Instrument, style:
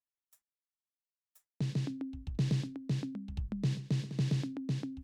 drum kit, rock